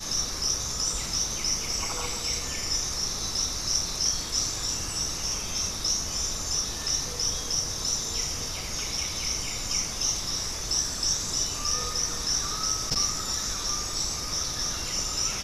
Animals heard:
Black-throated Antbird, Thrush-like Wren, Undulated Tinamou, White-winged Becard, unidentified bird